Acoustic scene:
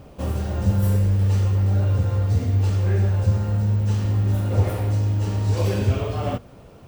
cafe